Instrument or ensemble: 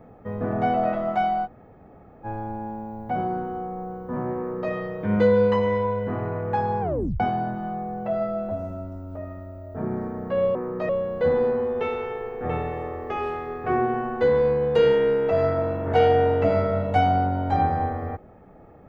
solo piano